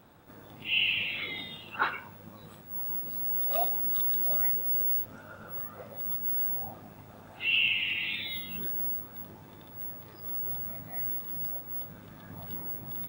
Squirrel Call
A grey squirrel at the edge of a wood seemed quite upset and repeated called for about 5 minutes. I recorded the end of its calling.
It is also my first attempt at recording sound with my camera (Canon EOS 550D). There turned out to be a fan noise with a slight clicking. I ran noise reduction in audacity to remove it and to help reduce the sound of traffic.
animal, life, call, sciurus, carolinensis, field-recording, wild, edit, distress